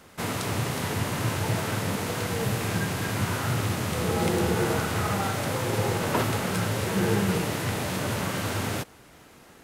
Czech Bohemia Deer Close
Deer calling and rutting in Czech Republic Bohemia area
Close up
deer, gutteral, countryside, animal, field-recording, nature, creepy